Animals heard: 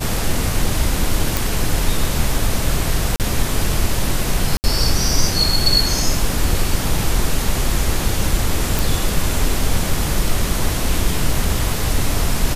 Black-throated Green Warbler